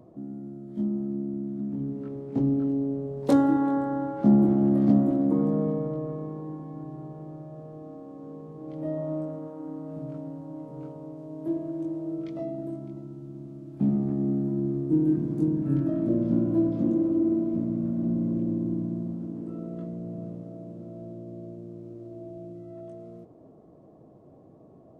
Dark Night - Piano Sad Mood Drama Slow Chill Thriller Cinematic Experimental Modern Atmo Music Surround
Thriller, Drama, Film, Surround, Keys, Experimental, Movie, Atmosphere, Mood, Night, Modern, Chill, Slow, Cinematic, Piano, Horror, Sad, Music, Dark, Ambient, Atmo, Ambience